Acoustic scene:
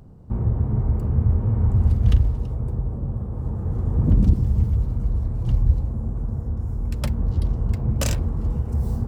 car